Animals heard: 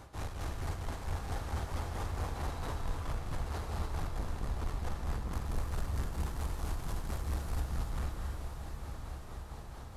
Black-capped Chickadee